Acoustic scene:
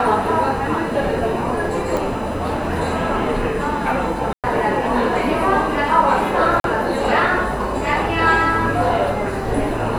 cafe